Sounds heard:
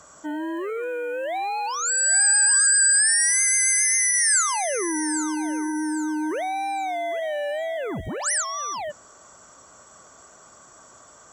musical instrument, music